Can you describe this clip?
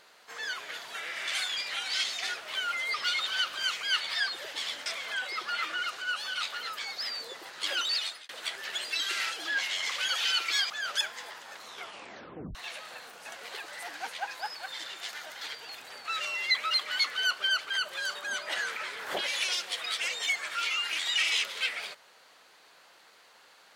Birds in a park in Westminster recorded on Zoom H4